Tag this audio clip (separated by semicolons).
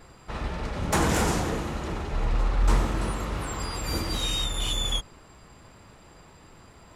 crash; 252basics; dump; truck; garbage; collection; air-brake; bang; kidstuf; screech